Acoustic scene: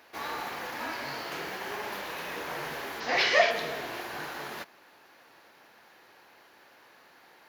subway station